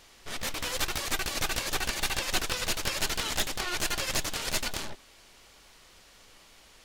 fpphone-rollclose
Toy pull-along phone moving along the floor, with the microphone attached, making a strange mechanical squawking noise.